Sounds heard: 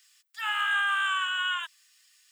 screaming, shout, human voice